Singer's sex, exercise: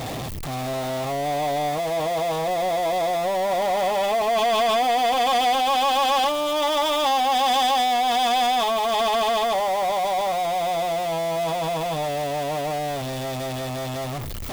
male, scales